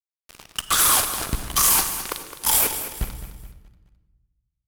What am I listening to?
chip bite 1
biting a chip
crunching, chew